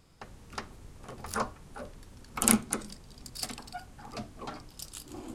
I am unlocking keyed padlock, inserting key, then turning it and removing 'n' bar.